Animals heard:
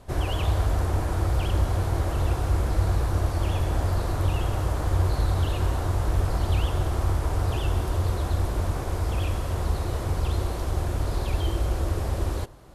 Red-eyed Vireo